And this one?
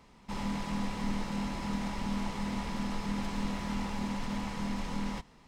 ac blowing
ac machine blowing wind